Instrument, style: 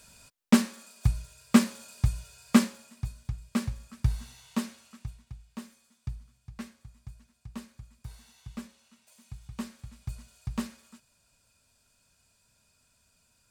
drum kit, rock